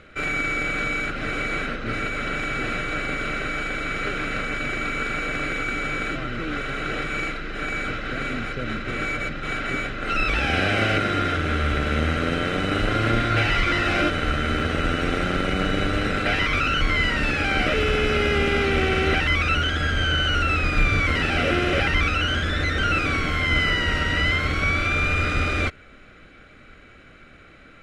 This was a strange discovery.
I discovered that my car, when AM is set to 540, picks up noise from acceleration.
The EMI is inverse to the pressure i put on the accelerator. Therefore, when i accelerate, the tone moves down.
This is a recording i made driving home from work. I used my ZOOM H4 with the built in stereo mic built in.
am, car, emi, motor, noise, radio, speaker, static